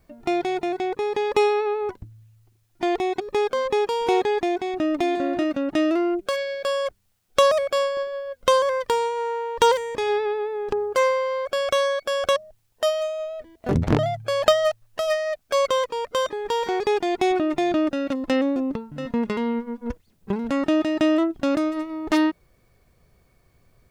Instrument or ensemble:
acoustic guitar